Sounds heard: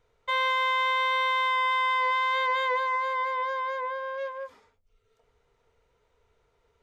wind instrument and woodwind instrument, musical instrument, music